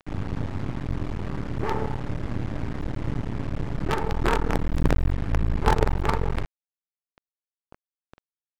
Dog barking in a sketchy neighborhood
Traffic passes as a dog barks in a sketchy neighborhood. The traffic gets quieter for a bit and then more traffic and a car with booming bass passes.
Hear all of my packs here.
bark, dog, neighborhood, noise, traffic